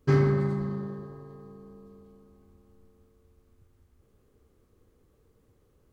One of a pack of sounds, recorded in an abandoned industrial complex.
Recorded with a Zoom H2.
clean, percussion, percussive, city, industrial, high-quality, metallic, field-recording, metal